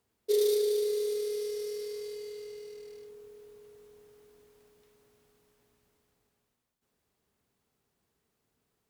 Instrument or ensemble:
mbira mavembe (gandanga)